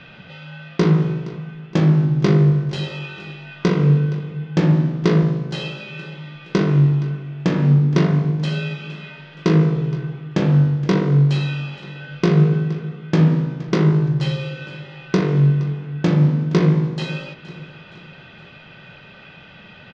a psychedelic robotic song for backround music or whatever,
made with Magix Music Maker 2013 and Vita solo instruments